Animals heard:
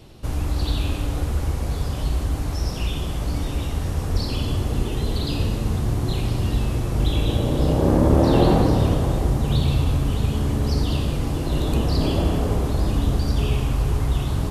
Red-eyed Vireo